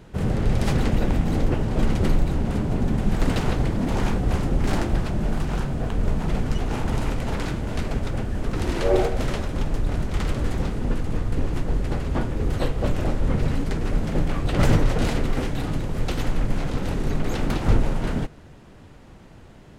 Interior Carriage Slow Moving Steam Train
Recorded inside a creaky old empty train carriage using a Zoom H4.
Recorded from onboard a steam train using a Zoom H4